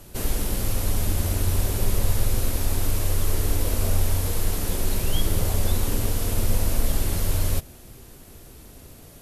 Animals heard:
House Finch